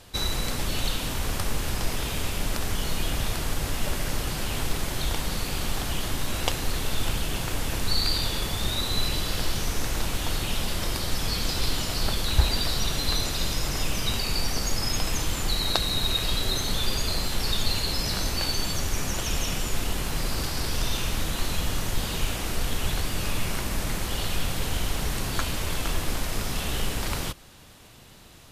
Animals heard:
Black-throated Blue Warbler, Eastern Wood pewee, Ovenbird, Red-eyed Vireo, Winter Wren